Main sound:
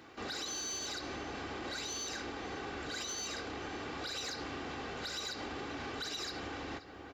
slide rail